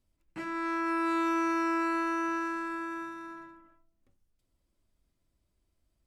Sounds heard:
bowed string instrument, musical instrument, music